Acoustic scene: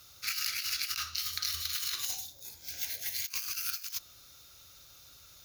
restroom